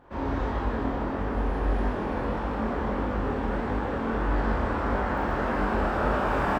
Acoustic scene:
street